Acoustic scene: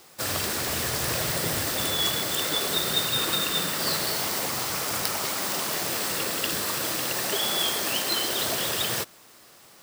park